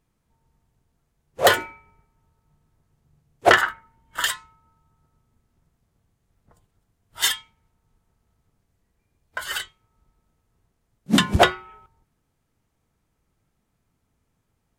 Fighting with shovels revisited
Fighting with shovels, this time with pogotron's whooshes.